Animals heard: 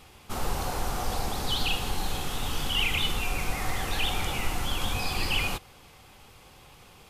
Chestnut-sided Warbler, Red-eyed Vireo, Rose-breasted Grosbeak, Scarlet Tanager, Veery